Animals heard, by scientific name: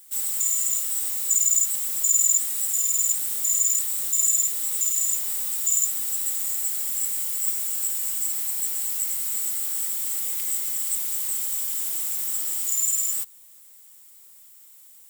Helicocercus triguttatus